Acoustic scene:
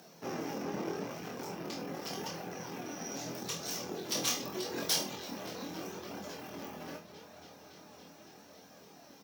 bus